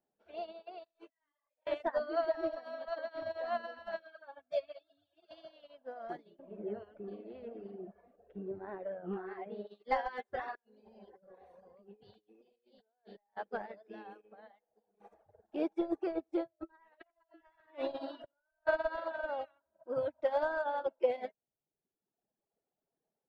Women song echo
Sound of a Tea garden workers signing at leisure.
ambient, Tea, Garden, Field-recording, Sylhet, Makbul, Bangladesh